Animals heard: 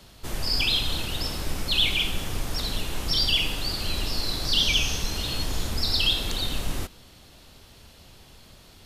Black-throated Blue Warbler, Black-throated Green Warbler, Red-eyed Vireo